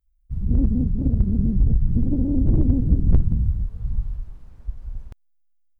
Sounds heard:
wind